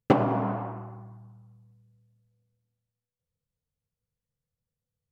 Metal Drum 11
industrial, sound, container, mantra, vibration, drums, percussive, shamanic, metal, chanting, shaman, drum-loop, percussion-loop, healing, 130-bpm, percussion, chant, drum, journey